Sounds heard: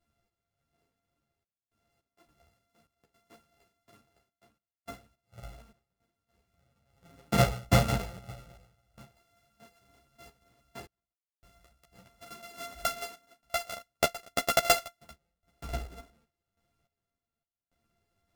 door open close, footsteps, keychain, wardrobe drawer open close